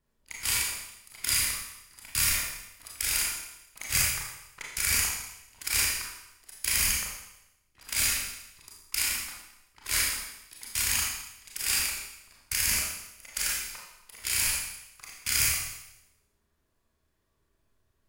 Tin Toys: train manipulation pt.1
This is the recording of little train wind-up tin toy.
Myself while manipulating the broken tin toy.
Metal and spring noises.
spring, metal, metallic